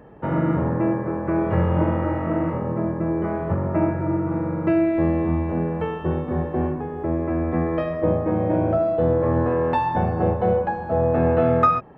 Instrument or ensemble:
solo piano